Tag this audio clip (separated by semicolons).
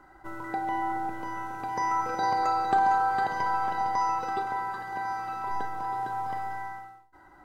harmonics; guitar